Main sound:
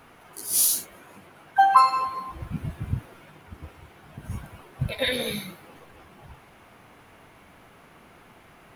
throat clearing